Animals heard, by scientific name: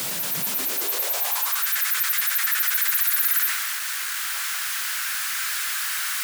Platystolus martinezii